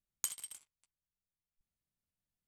marbles - 15cm ceramic bowl - drop into bowl full of ~13mm marbles - 1 ~13mm marble 04
Dropping an approximately 13mm diameter marble into a 15cm diameter bowl full of other ~13mm marbles.
ceramic, marbles, drop, impact, ceramic-bowl, glass, dropped, glass-marble, marble, dropping, bowl, dish